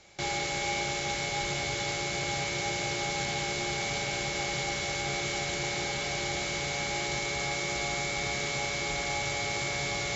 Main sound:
pump